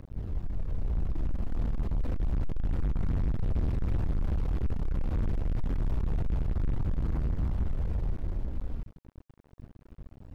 Bigwave to shallow 10 sec
A 10 second 'dark' wave sound, variation from approx 10 to 100 % volume, formed using Audacity. I wanted a more bass oriented type of sound, so I had to mess about a bit. This was initially brown noise, to which I applied the Equalizing curve 'RCA Victor 1947', then Normalized with a maximum amplitude of -1.0 dB
wind-noise-dark, rumble, artificial-wave, noise, electronic-wave, wave, relaxation, effects